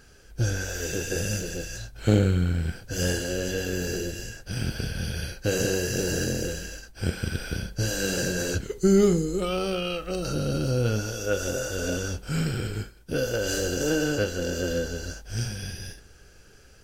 zombie young man lament
The lament of a young man zombie. It includes a moan of pain. Created for my short film Fallen Valkiria. Actor: Juan Carlos Torres.